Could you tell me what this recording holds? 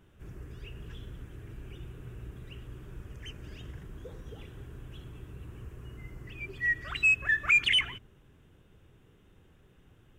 Western Meadowlark 17feb06
sturnella-neglecta, western-meadowlark